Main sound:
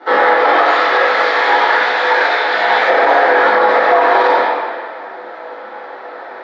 pump